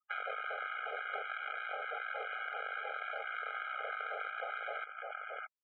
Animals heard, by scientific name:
Poecilimon veluchianus